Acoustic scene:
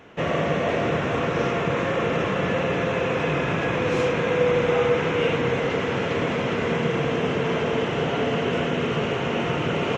subway